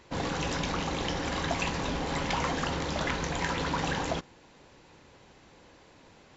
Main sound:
pump